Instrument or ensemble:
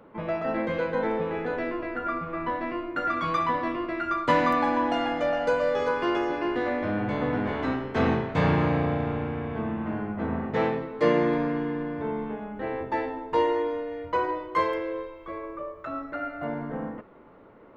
solo piano